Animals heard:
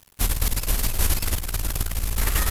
Erckel's Francolin, Hawaii Amakihi